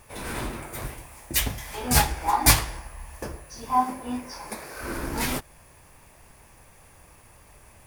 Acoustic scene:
elevator